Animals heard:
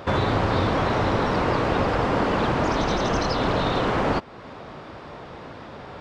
Dusky Flycatcher, Mountain Chickadee